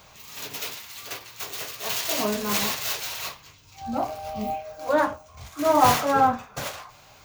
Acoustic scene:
elevator